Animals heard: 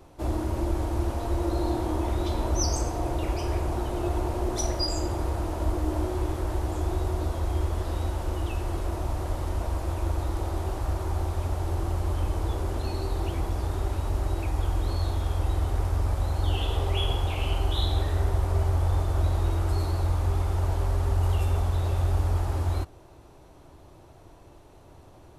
Eastern Wood-Pewee, Gray Catbird, Scarlet Tanager